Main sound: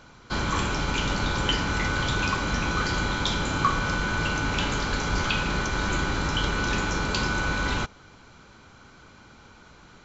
pump